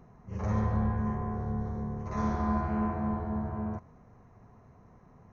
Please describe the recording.
Track 0 01GTR low
Recycled guitar from rubbish tip site- pitch shifted down- intended as raw material for creating atmospheres, sound effects or new samples etc
cheap, effect